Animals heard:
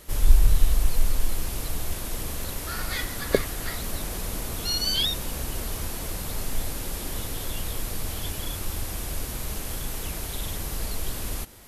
Erckel's Francolin, Eurasian Skylark, Hawaii Amakihi